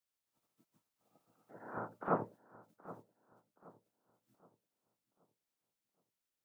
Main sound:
sneeze